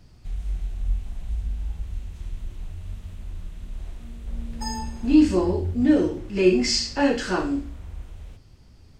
slow railway station lift descending (Muiderpoortstation Amsterdam).
EM172-> ULN-2
Muiderpoortstation, Amsterdam, dutch, descending, railway, lift, station